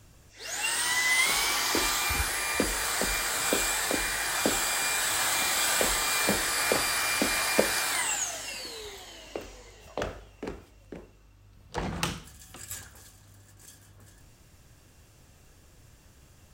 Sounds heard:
footsteps, vacuum cleaner, window open close